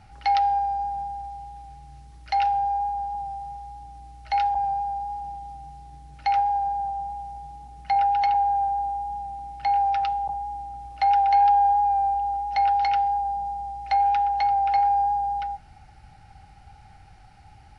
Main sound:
hammer